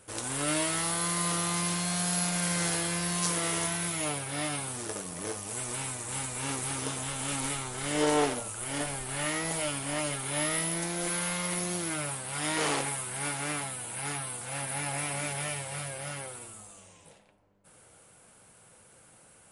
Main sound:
lawn mower